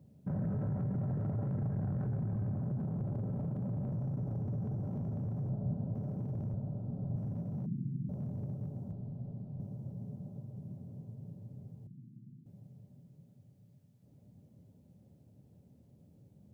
low revers reverbs
low, noise